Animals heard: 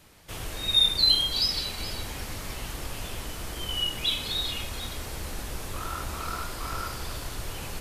American Robin, Common Raven, Hermit Thrush